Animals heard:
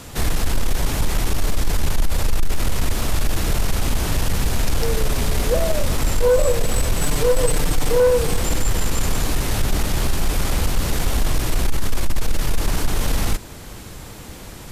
Golden-crowned Kinglet, Mourning Dove